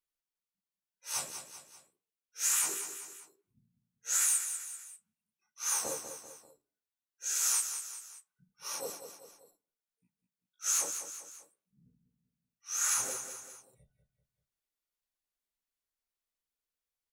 A whooshing sound I made with my voice.
Recorded with a CD-R King PC Microphone and processed on Adobe Audition.
swhish, swoosh, swosh, whoosh